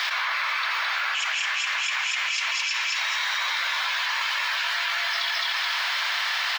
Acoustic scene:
park